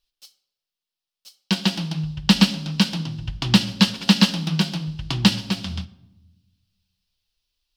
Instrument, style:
drum kit, rock